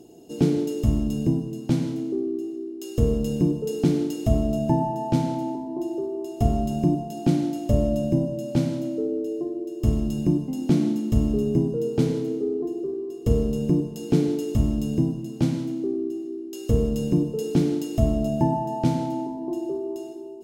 A simple slow melody
hut, ice, loop, sad, tune, village, winter